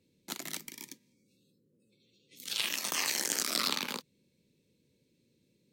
Kitchen paper ripping
Paper kitchen being ripped. Loud.
kitchen, paper, rip